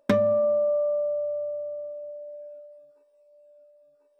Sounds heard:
acoustic guitar, guitar, plucked string instrument, musical instrument, music